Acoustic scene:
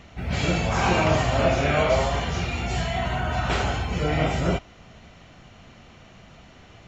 restaurant